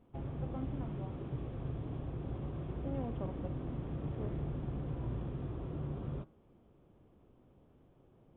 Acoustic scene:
subway